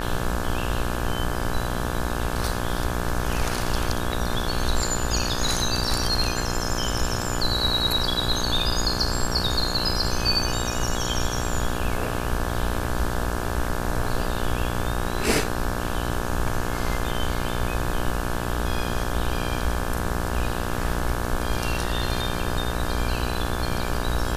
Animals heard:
Blue Jay, Eastern Wood pewee, Hermit Thrush, Red-eyed Vireo, Winter Wren